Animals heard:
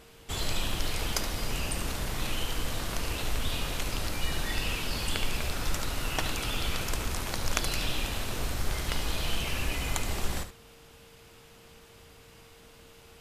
American Crow, American Robin, Red-eyed Vireo, Wood Thrush